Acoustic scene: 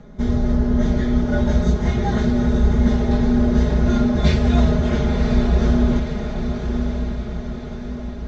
bus